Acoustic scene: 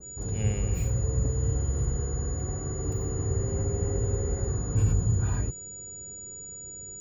car